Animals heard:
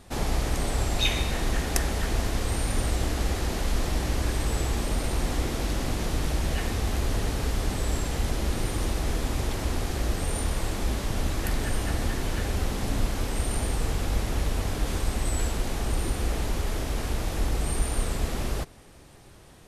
American Robin